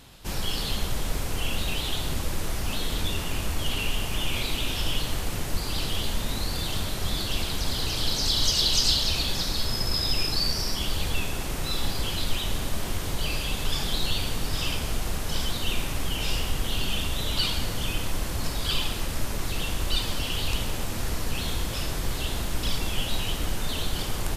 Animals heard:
Black-throated Green Warbler, Eastern Wood pewee, Ovenbird, Red-eyed Vireo, Scarlet Tanager, Yellow-bellied Sapsucker